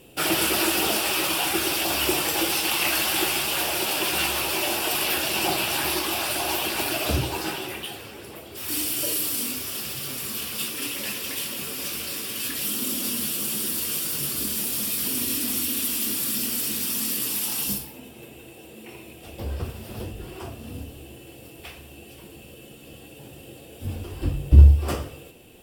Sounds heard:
door open close, running water, toilet flushing